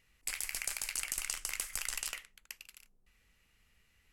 Spray Can Shake 7
Various shaking and rattling noises of different lengths and speeds from a can of spray paint (which, for the record, is bright green). Pixel 6 internal mics and Voice Record Pro > Adobe Audition.
aerosol, art, can, foley, graffiti, metal, paint, plastic, rattle, shake, spray, spraycan, spray-paint, spraypaint, street-art, tag, tagging